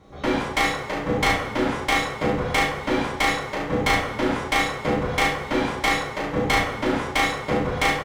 natural sounds recorded with tascam dr 05 and rework with adobe audition,recycle,soundforge 7 and fl studio
beat, breakbeat, drumloops, drums, indus